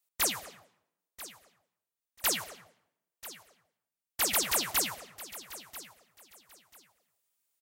Small slower beams
Have fun!
laser, sci-fi